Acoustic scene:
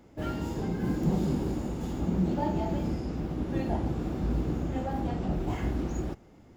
subway